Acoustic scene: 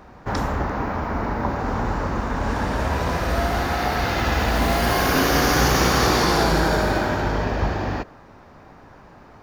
street